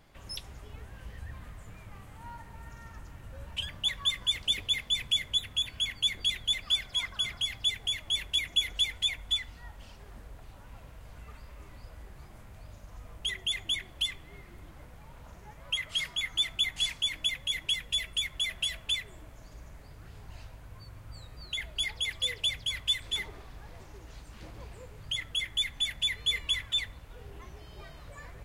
FR.BirdChatAmbience.27
It jumps...twirls...chats...jumps...
ambience, field-recording, noise, sound, bird, zoomh4, wind, argentina, kids, bike, nature